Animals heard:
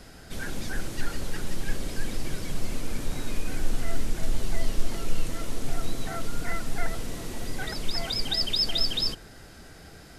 Erckel's Francolin, Hawaii Amakihi